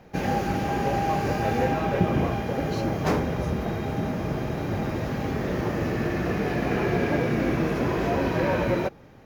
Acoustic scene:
subway